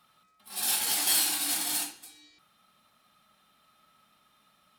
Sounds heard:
tools